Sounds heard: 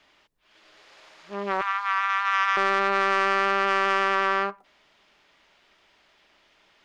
trumpet, brass instrument, musical instrument, music